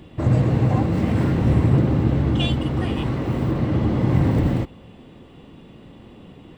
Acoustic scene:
car